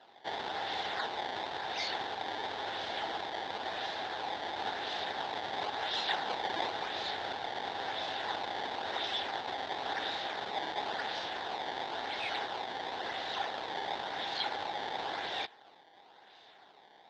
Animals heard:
Gray Catbird, Hairy Woodpecker, Song Sparrow, unidentified bird